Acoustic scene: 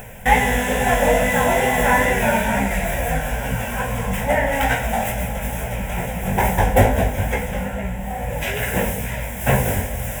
cafe